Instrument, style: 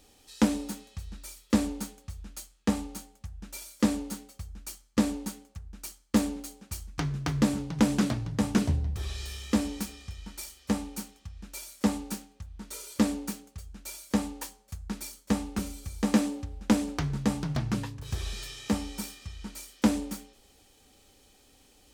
drum kit, soul